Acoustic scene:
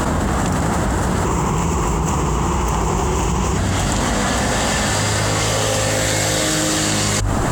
street